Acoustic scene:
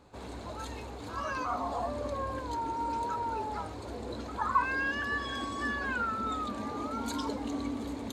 park